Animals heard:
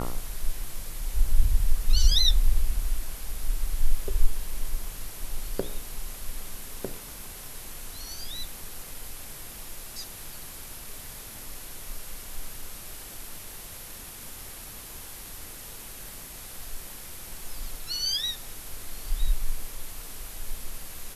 Hawaii Amakihi